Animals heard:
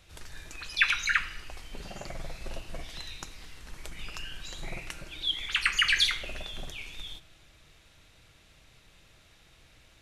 Chinese Hwamei, Hawaii Amakihi, Omao